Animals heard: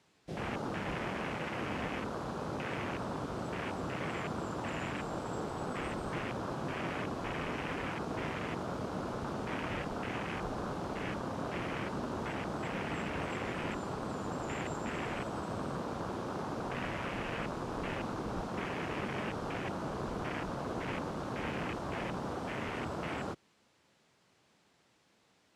Golden-crowned Kinglet, Red-breasted Nuthatch